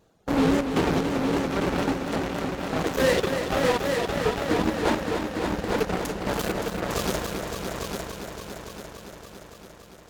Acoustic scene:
crowded indoor